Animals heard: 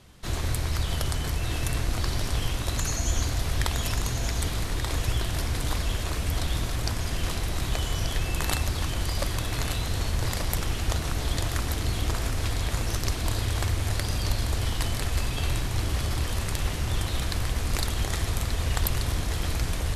Black-capped Chickadee, Eastern Wood-Pewee, Red-eyed Vireo